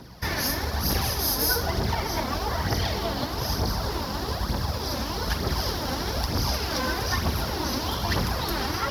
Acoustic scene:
park